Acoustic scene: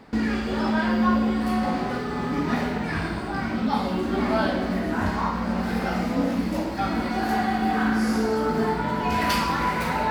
crowded indoor